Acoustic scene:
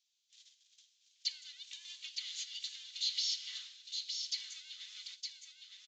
subway station